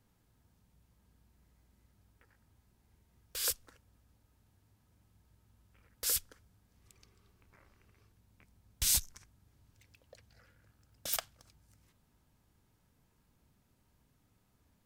Several variations of a spray bottle squirting out mist.